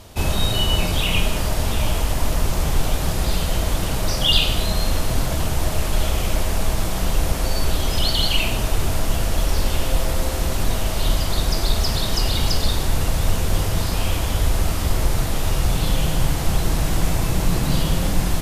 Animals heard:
Hermit Thrush, Ovenbird, Red-eyed Vireo